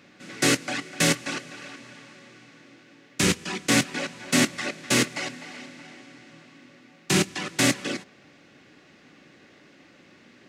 An energetic chord shot repeated several times. Sounds like throwing some sonic fluid in space.
Both synthetic and organic.
Would fit for house or trance or any kind of music as long as you like synthesizers.
123bpm
House, Trance, Shot, Saturation, Power, Deep, Energy, Synth, Chords, Burst, Tape, Wide, 123bpm, Punch, Loud, Character, Crunch, Pad